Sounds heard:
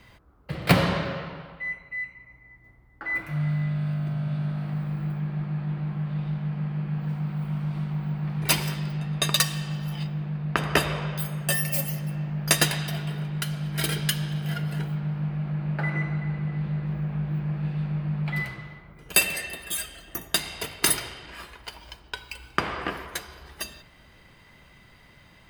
cutlery dishes, microwave